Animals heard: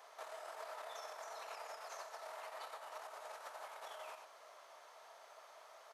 Gray Catbird